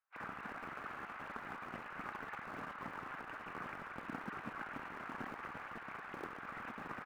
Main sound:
stream or river